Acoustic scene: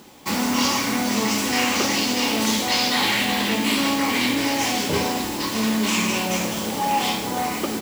cafe